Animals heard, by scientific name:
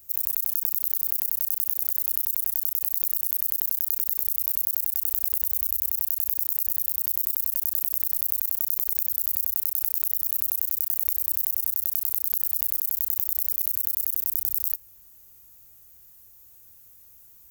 Conocephalus fuscus